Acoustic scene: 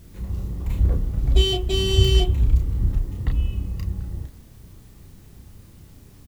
car